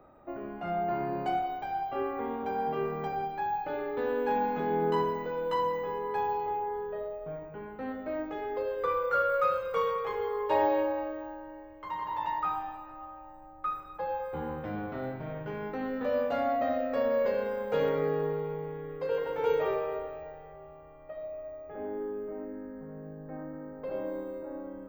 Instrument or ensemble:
solo piano